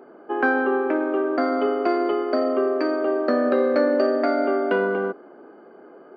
Christmas Melody Loop
christmas melody by me madded in flstudio with FLEX
christmas, flstudio, free, loops, music